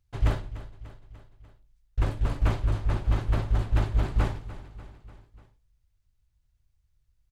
Golpes puerta
Someone kicking the door
door, kick, knock